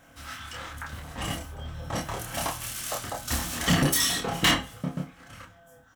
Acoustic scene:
kitchen